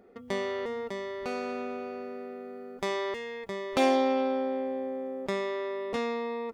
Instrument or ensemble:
acoustic guitar